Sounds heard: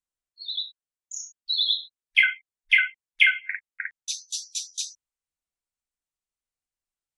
chirp and tweet, bird vocalization and bird call and bird song, bird, wild animals, animal